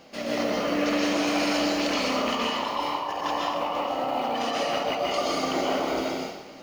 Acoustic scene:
restaurant